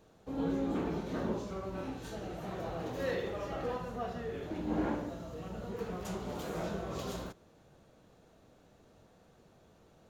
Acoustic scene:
crowded indoor